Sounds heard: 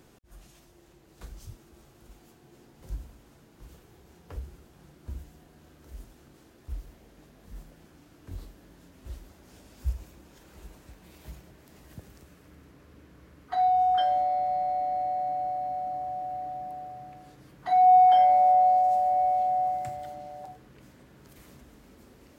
bell ringing, footsteps